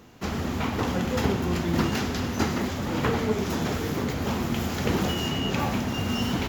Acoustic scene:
subway station